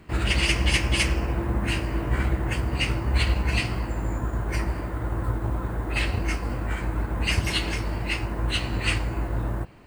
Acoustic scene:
park